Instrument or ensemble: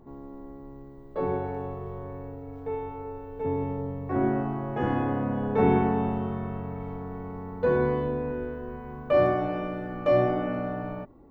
solo piano